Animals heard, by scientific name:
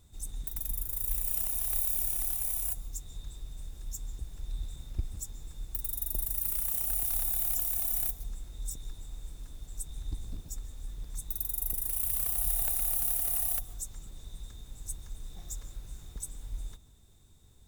Saga hellenica